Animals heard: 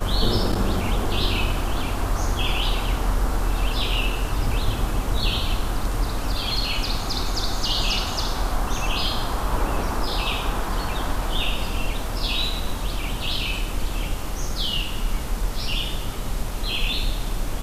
Black-capped Chickadee, Ovenbird, Red-eyed Vireo